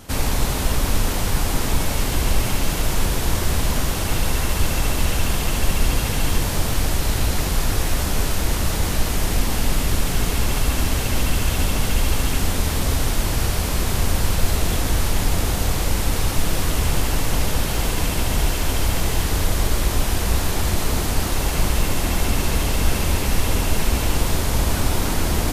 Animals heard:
Red-breasted Nuthatch